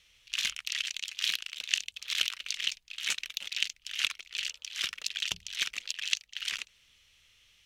I use a lot of cable covers to protect various cables in my house. They make a rather interesting bone rattling sound.